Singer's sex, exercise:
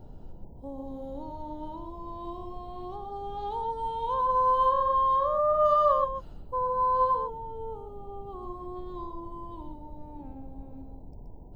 female, scales